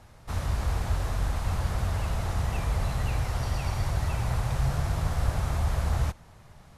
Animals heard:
Eastern Towhee, Northern Cardinal